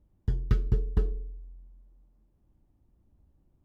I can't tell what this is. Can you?
Water cooler bottle x4
Bang the water cooler bottle (19 L) 4 times.
boom, coller, office, office-cooler, plastic-bottle, water-cooler-bottle